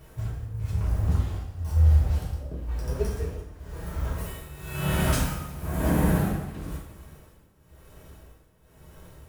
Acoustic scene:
bus